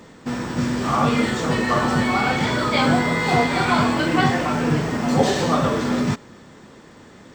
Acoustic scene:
cafe